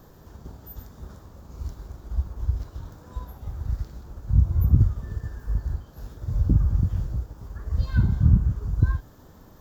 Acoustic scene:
park